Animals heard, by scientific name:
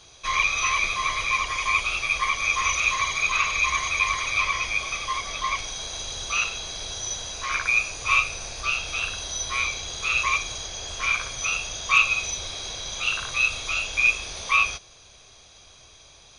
Boana albomarginata, Phyllomedusa distincta